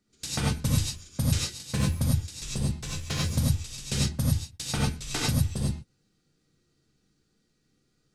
dnb 10 BREAK3
Simple Drum and Bass pattern template.